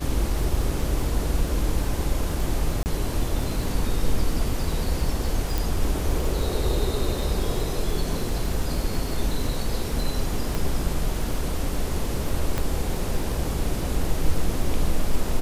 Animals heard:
Winter Wren